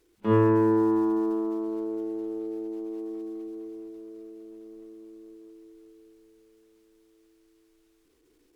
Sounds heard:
guitar, plucked string instrument, musical instrument, music